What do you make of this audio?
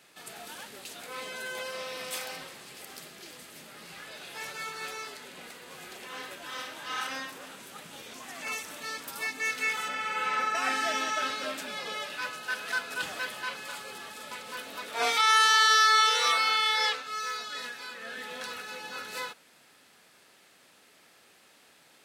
The recording of happiness at Krupówki Str. in Zakopane (Poland) after the victory of polish team in Ski Jumping Word Cup on 27th of January 2018.